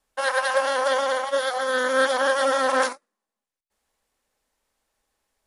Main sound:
insect buzz